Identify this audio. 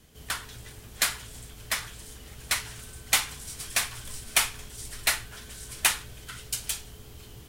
A larger glass bottle of approximately 1 quart closeup while being shot with bb's from 30 feet. I moved the propane grill midway between the microphone and myself and shot through the legs of the stand to baffle some of the gun percussive noise from the recording halfway through session. I did this to try and isolate more of the impact sounds on the bottle and for the added danger element.